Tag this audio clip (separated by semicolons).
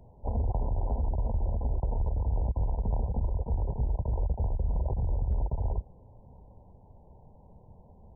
ambient; background; computer; Earthquake; effect; environment; explosion; generated; pitch; rocks; voice